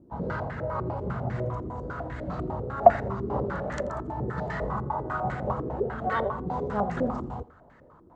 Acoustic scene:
restaurant